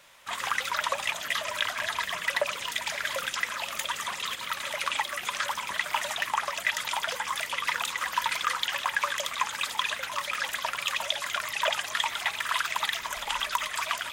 babble brook
A lovely walk through the woods behind Kennack Beach in Cornwall, following the stream, down to the beach, i stopped, in amongst the trees, to record it...
recorded on my Nikon D32oo camera using external Sony stereo mini microphone..